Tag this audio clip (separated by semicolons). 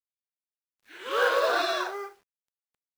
air; breath; shock; shocked; suspense; tension